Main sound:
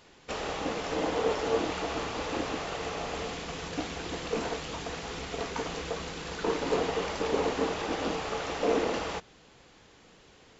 pump